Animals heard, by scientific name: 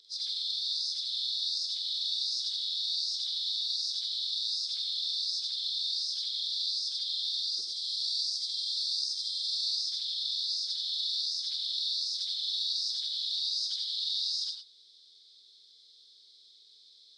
Amphipsalta zelandica